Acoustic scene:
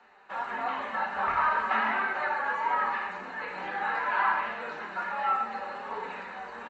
cafe